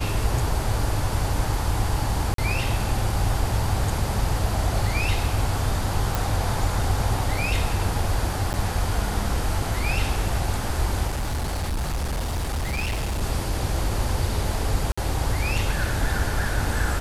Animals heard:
American Crow, Great Crested Flycatcher